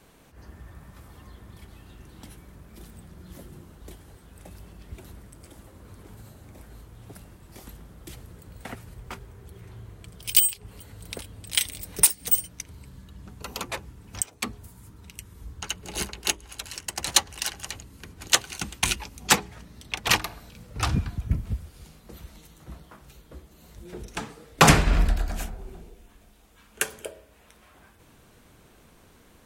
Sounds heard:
door open close, footsteps, keychain, light switch